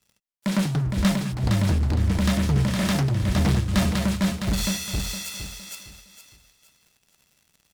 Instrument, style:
drum kit, soul